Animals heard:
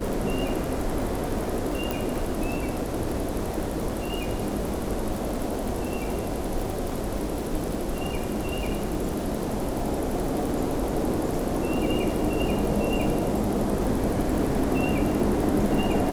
Tufted Titmouse